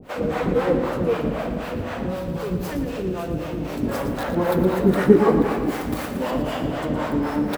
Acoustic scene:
subway station